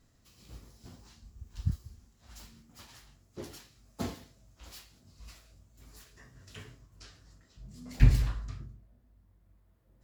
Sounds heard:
door open close, footsteps